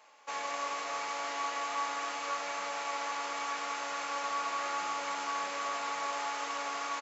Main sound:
fan